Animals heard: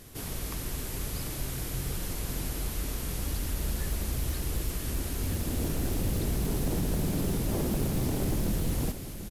Hawaii Amakihi